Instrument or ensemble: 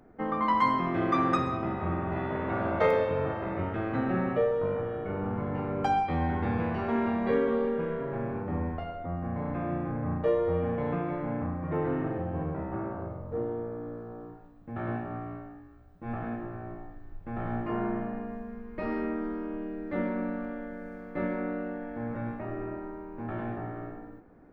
solo piano